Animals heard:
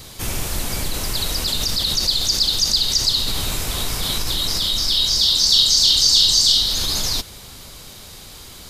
Chestnut-sided Warbler, Ovenbird